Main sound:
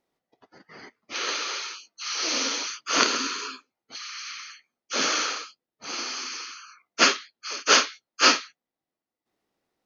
sniff